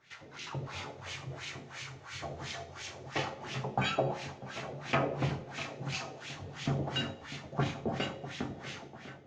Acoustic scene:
kitchen